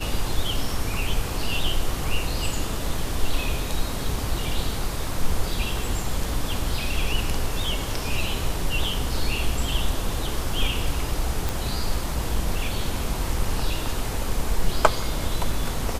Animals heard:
Hermit Thrush, Red-eyed Vireo, Scarlet Tanager